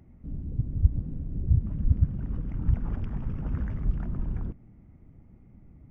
Ambience MonstersBelly 00
A dark and creepy ambience loop sound to be used in horror games. Useful for being trapped inside a giant evil monster, or having a nightmare.
ambience, epic, fantasy, fear, frightening, frightful, game, gamedev, gamedeveloping, games, gaming, horror, indiedev, indiegamedev, rpg, scary, sfx, terrifying, video-game, videogames